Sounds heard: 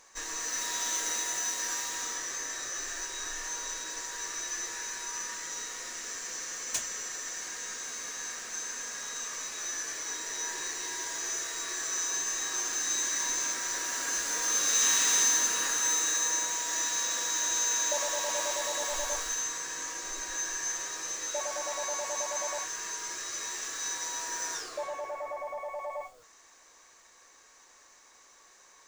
light switch, phone ringing, vacuum cleaner